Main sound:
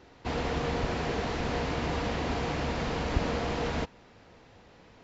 fan